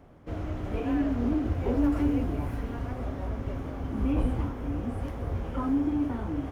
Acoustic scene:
subway